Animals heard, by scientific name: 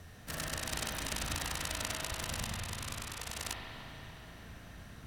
Conocephalus fuscus